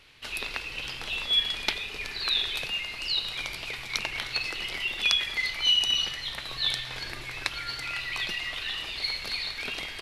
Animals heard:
Apapane, Iiwi, Red-billed Leiothrix